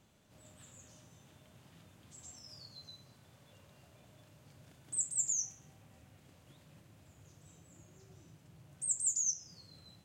One little bird sings during a warm winter morning. Recorded near Aceña de la Borrega (Extremadura, Spain) using Audiotechnica BP4025 into Sound Devices Mixpre-3.